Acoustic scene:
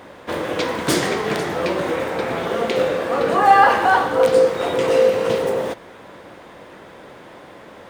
subway station